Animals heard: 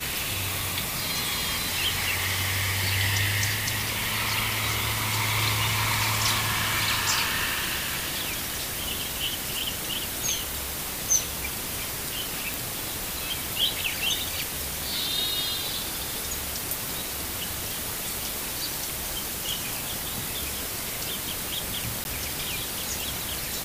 Common Bulbul